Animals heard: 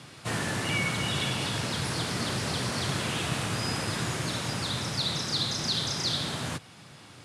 Hermit Thrush, Ovenbird, Red-eyed Vireo